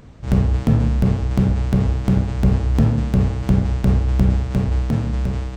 DOIZY HADRIEN 2018 2019 FrenchTechnO
Tonight, your best mate got you tickets for a wicked party in the woods. There's a new French musician playing. You try to get into it...
I am still far from being a musician but I tried to emulate the kind of music I used to like. I combined three "synthetic" sounds I generated thanks to Audacity. First, a rhythm track made from a cow bell sound at a 184 bpm tempo and 6 pulses by beat. The pitch is pretty low to avoid to keep the bell sound. Then I added another low-pitch sinusoidal sound with a Paulstretch effet for the bass. And finally, I used a distortion effect ( hard overdrive) on a higher-pitch sound to get this result.
Code typologie de Schaeffer : X ''
Masse : Sons "cannelés"
Timbre harmonique : sombre
Grain : plutôt lisse
Allure : vibrato sur un des sons.
Dynamique : attaque abrupte
Profil mélodique : variations scalaires et serpentines
trance, techno, club, rave